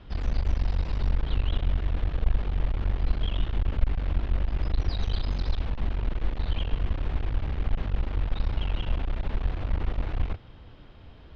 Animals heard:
Canada Warbler, Nashville Warbler, Red-eyed Vireo